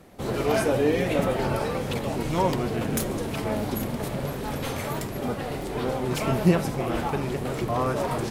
walking thru an animated street along the beach in a little Britanny seaside resort. Voices, french and english language, animation.
ambiance-de-rue, animated-street, Britanny, France, Quiberon, rue-anime, rue-commerante, seashore, street-athomsphere, street-sounds, summertime